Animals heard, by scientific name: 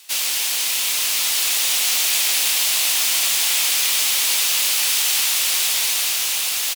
Chorthippus vagans